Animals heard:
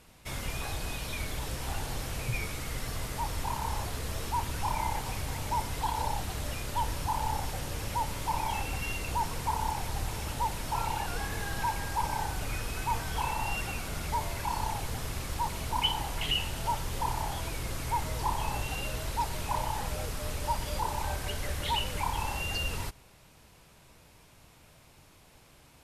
Blue-naped Mousebird, Common Bulbul, Ring-necked Dove